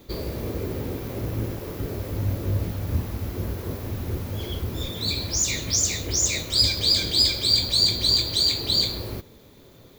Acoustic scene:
park